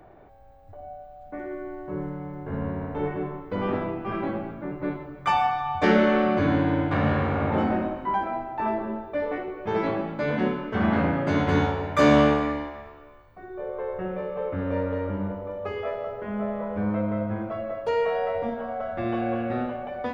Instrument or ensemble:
solo piano